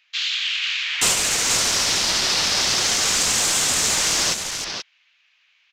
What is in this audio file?
PAILLERY Celtill 2013 2014 son4
Sound creaded with Audacity from noises to ended to a firehose flow sound.
Two differents speed of flow has been fixed in this sound, first a less powerful flow and then a stronger one.
Applied effects :
- First part : fade out, changing speed (about 200%), changing pitch (about 20%), equalization (amplification down before 1kHz et after 10kHz),
- Second part : short opening amplification (3dB) changing speed (45%), changing pitch (-40%), wahwah (LFO frequency :0.4Hz, Deepness : 27%, Offset frequency : 74%, Resonance : 2.5)
Typologie : continu complexe
Morphologie :
Masse : son complexe
Timbre : acide, brutal
Grain : rugueux
Allure : le son ne comporte pas de vibrato
Dynamique : attaque violente et abrupte
Profil mélodique : variation serpentine
Profil de masse : calibre